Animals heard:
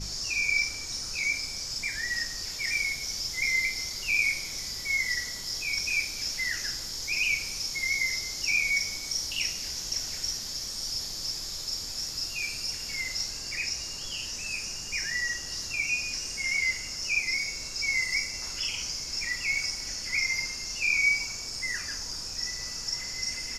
Black-faced Antthrush, Buff-breasted Wren, Hauxwell's Thrush, Ringed Antpipit, Thrush-like Wren, unidentified bird